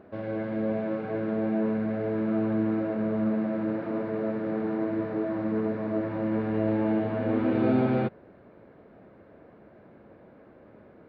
Guitar played with a violin bow. Recorded onto Logic Pro with a Focusrite Scarlett 2in2 interface.